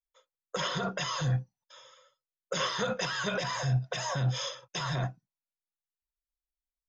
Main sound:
cough